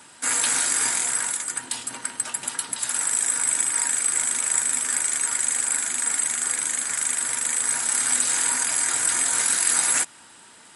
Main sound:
bicycle